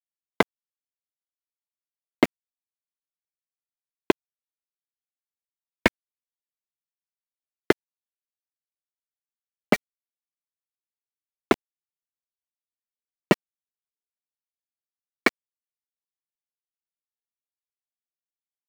Pickaxe Striking Rock
A dual mono recording of a pickaxe striking a rock which is lying on soil, after 20s it strikes granite bedrock.. Rode NTG-2 > FEL battery pre-amp > Zoom H2 line in
dry, tool-steel, pickaxe, field-recording, rock, digging, mono, pickax, bedrock, granite